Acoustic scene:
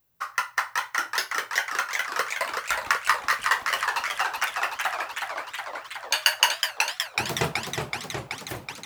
kitchen